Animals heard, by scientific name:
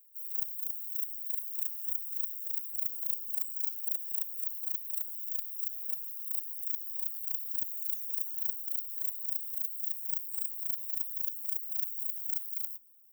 Platycleis albopunctata